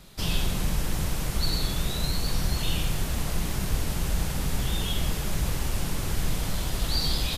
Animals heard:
Eastern Wood pewee, Ovenbird, Red-eyed Vireo